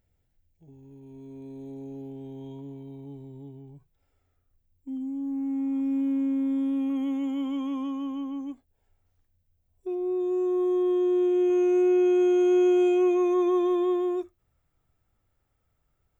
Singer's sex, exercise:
male, long tones